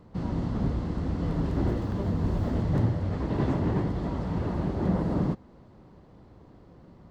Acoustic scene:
subway